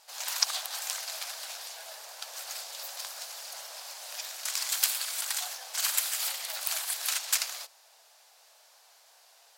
outdoors ambient windy wind leaves rustle 2
ambient, leaves, outdoors, rustle, wind, windy